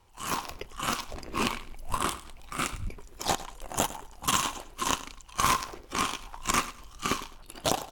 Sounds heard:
chewing and mastication